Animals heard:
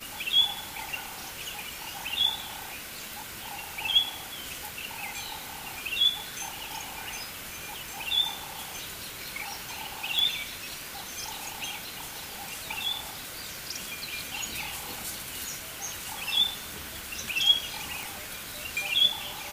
Ring-necked Dove, White-browed Robin-Chat